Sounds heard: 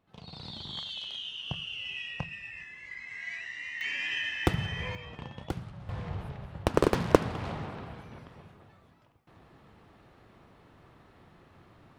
fireworks, explosion